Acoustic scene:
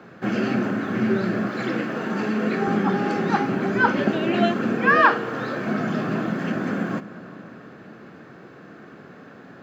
residential area